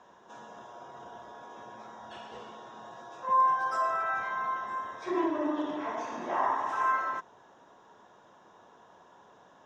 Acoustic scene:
subway station